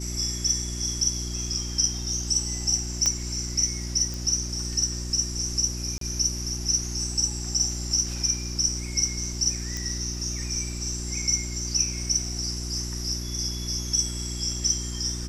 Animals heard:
Amazonian Grosbeak, Black Caracara, Hauxwell's Thrush, Little Tinamou, Plumbeous Antbird, Ruddy Pigeon, Thrush-like Wren